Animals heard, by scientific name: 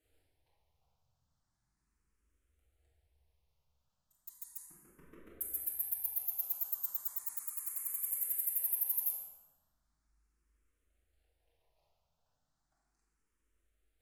Platystolus martinezii